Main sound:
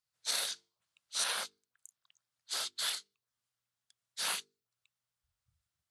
sniff